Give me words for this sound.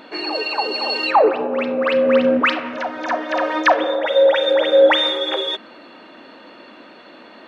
harmonic madness
Weird harmonic spacey loop made with Korg Triton
space, harmonic, weird, discordance, synth, signals